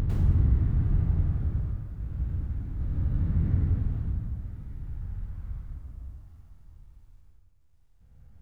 24may2010loudestthunder
This is the loudest thunder from the storm on 24th May 2010 in Pécel, Hungary. I recorded it with MP3 player and denoised.
lightning, storm, thunder, thunderstorm, weather